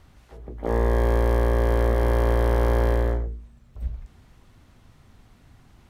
Fog Horn (Bassoon)
Fog Horn noise made with a bassoon
seafaring, fog-horn, boat